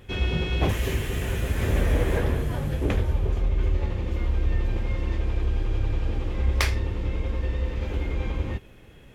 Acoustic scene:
bus